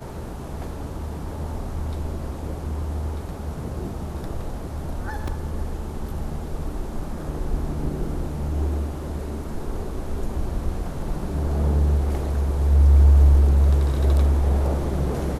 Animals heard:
Canada Goose